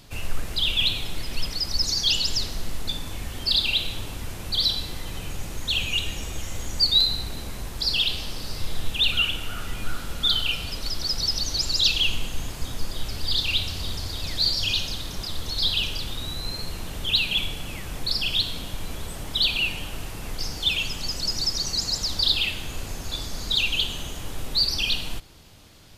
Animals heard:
American Crow, Black-and-white Warbler, Chestnut-sided Warbler, Eastern Wood pewee, Mourning Warbler, Ovenbird, Red-eyed Vireo, Rose-breasted Grosbeak